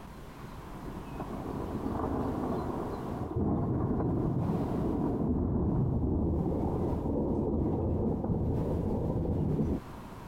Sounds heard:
thunder, thunderstorm